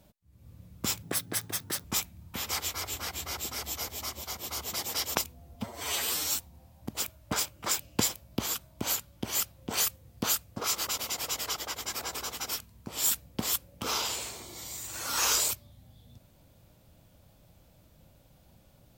wacom pen 001
digital drawing using wacom pen
arts, draw, drawing